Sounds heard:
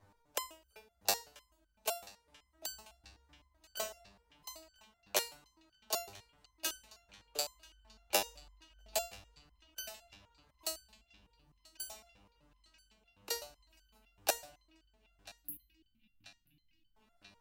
light switch